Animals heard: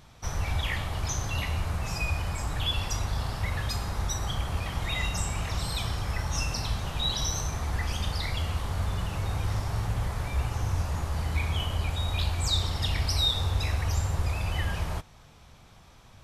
Eastern Towhee, Gray Catbird